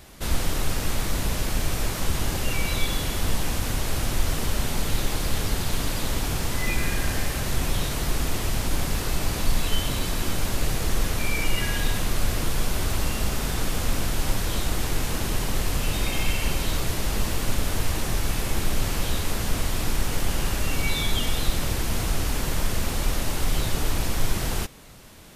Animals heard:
Hermit Thrush, Ovenbird, Red-eyed Vireo, Wood Thrush